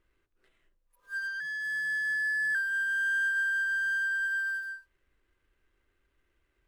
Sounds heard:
wind instrument and woodwind instrument, musical instrument, music